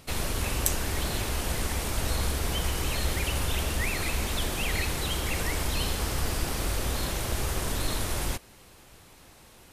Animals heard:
Black-headed Grosbeak